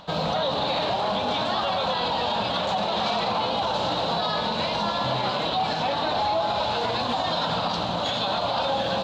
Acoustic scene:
cafe